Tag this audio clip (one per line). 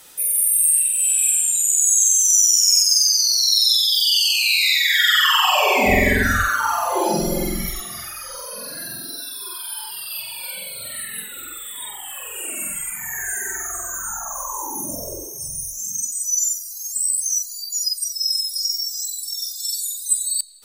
ambiance
ambience
ambient
atmosphere
background
bitmaps-and-waves
image-to-sound
rose-garden
sci-fi
soundscape